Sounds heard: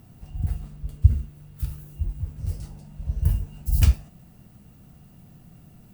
footsteps